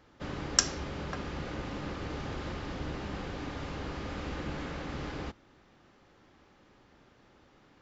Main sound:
valve